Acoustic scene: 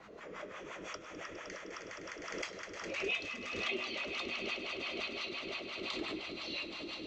elevator